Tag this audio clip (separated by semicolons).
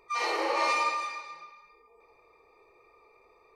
squeak; hospital; friction; metal; percussion; stool